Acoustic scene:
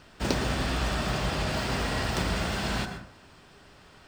street